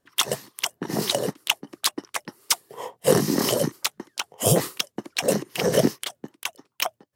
swallow gobble up
a man gobbling up food
chew, eat, eating, food, gobble, gulp, male, meal, person, swallow, up